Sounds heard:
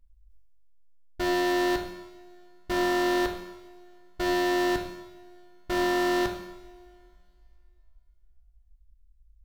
alarm